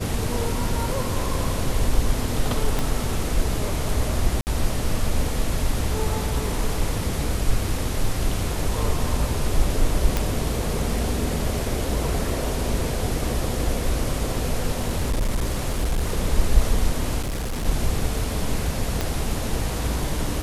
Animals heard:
Canada Goose